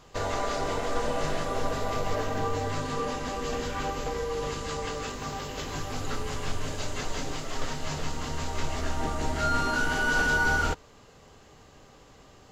Souls reach their final destination, Soul Station. Whispering souls, station announcements and a steam train running through the station.
#warg:
>Ambient music
#thanvannispen:
>Breathy, windy sounds
#gadzooks:
>Steam train
#euroblues:
>Train whistle
>Voice
ghost, telepack, haunted